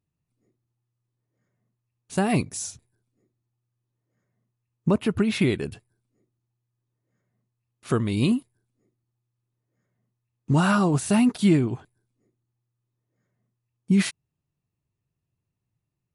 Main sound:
speech